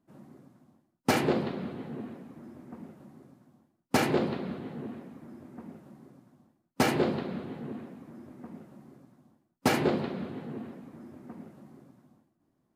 21 Gun Salute
1 Minute sample loop of a table slam (putting a cup on a steel table next to an iPod 5 microphone) and fireworks explosion field recording, Easter Saturday, Neutral Bay, Sydney, Australia.
1-Minute, 21, 21-Gun, 21-Gun-Salute, Australia, Cannon-Fire, Fire, Firework, Gun, Gunshot, Minute, Ringtone, Salute, Sydney